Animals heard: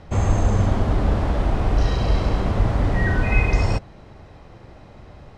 Wood Thrush